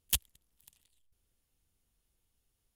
shell crunch - wide 04
Crushing an egg shell.
Recorded with a Tascam DR-40 in the A-B mic position.
crunch, crush, wide, crack, egg, egg-shell, stereo, shell, foley, break